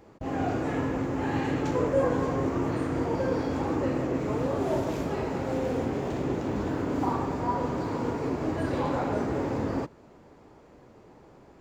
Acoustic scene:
subway station